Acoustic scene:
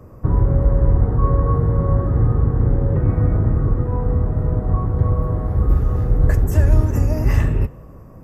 car